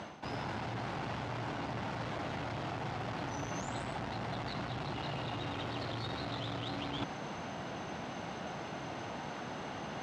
This bird song has pressure due to wind, but is pleasant to the ear, and a reminder of spring.